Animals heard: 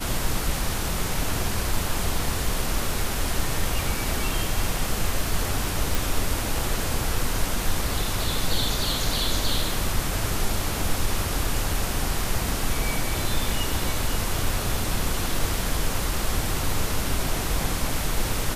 Hermit Thrush, Ovenbird